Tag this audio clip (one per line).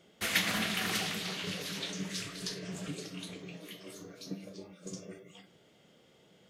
toilet
flush
bathroom
water